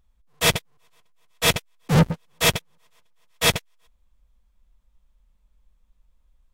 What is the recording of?
MOV.beat 4
Computer beat Logic
noise, electronic